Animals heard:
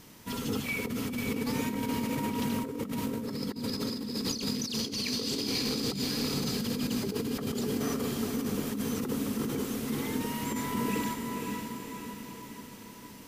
Cardinal Woodpecker, Rüppell's Starling